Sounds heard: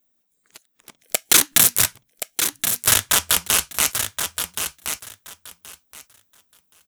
packing tape and duct tape, domestic sounds and home sounds